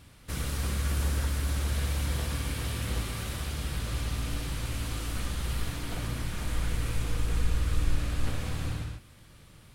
Broom Bear Street Cleaner Brushes Aproach Idle Drive Away
Broom Bear Street Cleaner Approaches, idles in front of mic, drives away into distance